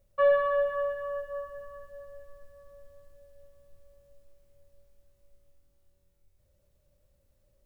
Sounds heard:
piano, keyboard (musical), musical instrument, music